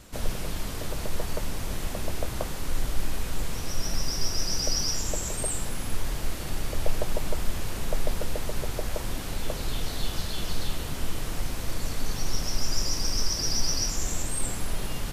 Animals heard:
Blackburnian Warbler, Hermit Thrush, Ovenbird, Yellow-bellied Sapsucker